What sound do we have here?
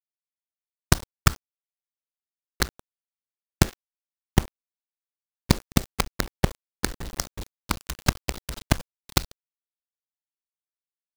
punching-bag
The sound was created by pounding a fist to a chest.
body, pound, punch